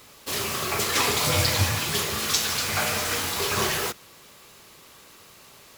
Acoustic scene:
restroom